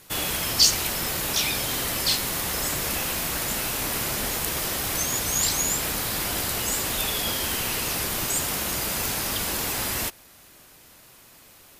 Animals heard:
Red-cheeked Cordonbleu